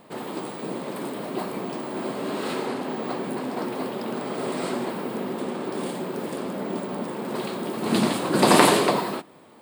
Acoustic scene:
bus